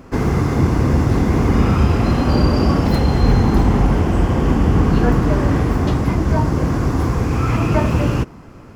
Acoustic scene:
subway